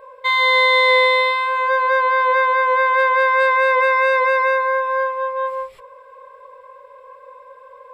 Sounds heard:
wind instrument and woodwind instrument, musical instrument, music